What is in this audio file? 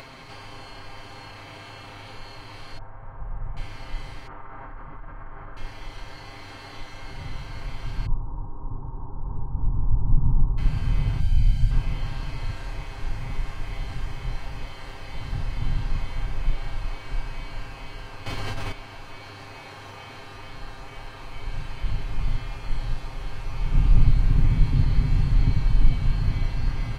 Birmingham-erdington-canal-transformer-2
Field recording of a large electricity distribution transformer next to a canal in Birmingham UK. There are various sound sources, and beats occur as the magneto-striction is phased by arrival time at the mic. This recording is from further away than the first one
Zoom H2 front mic wind shield some wind noise